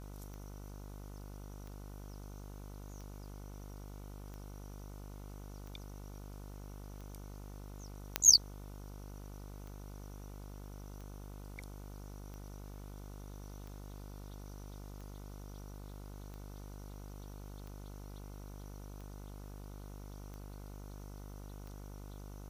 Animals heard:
Western Yellow Wagtail